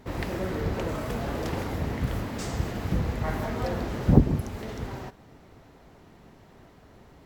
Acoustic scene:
subway station